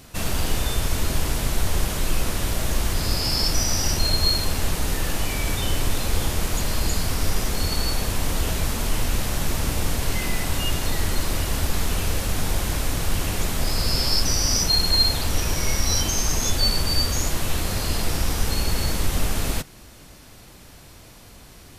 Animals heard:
Black-throated Green Warbler, Hermit Thrush, Red-eyed Vireo